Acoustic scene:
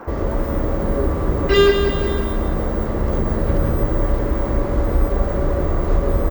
bus